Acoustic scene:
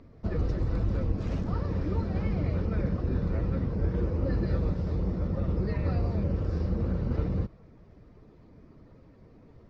car